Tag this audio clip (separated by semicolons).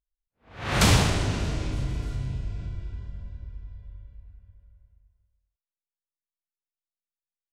bass; boom; cinematic; deep; effect; epic; explosion; game; gameplay; hit; impact; implosion; indent; industrial; logo; metal; movement; reveal; riser; sound; stinger; sub; sweep; tension; thud; trailer; transition; video; whoosh